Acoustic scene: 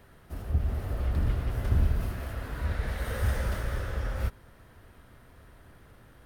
bus